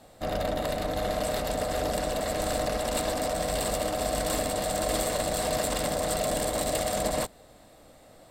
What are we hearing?
03-1 Drill Press
CZ, Czech, drill-press, Panska